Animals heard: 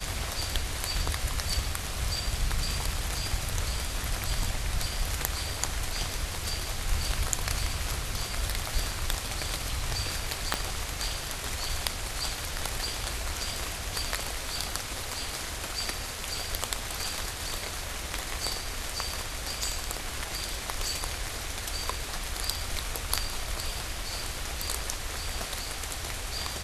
American Robin